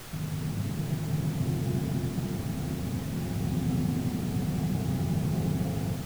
Atmospheric Rumble Drone
Just an Ambient Track that I made for a short film of mine. Not really a musician or anything but I just thought I'd share.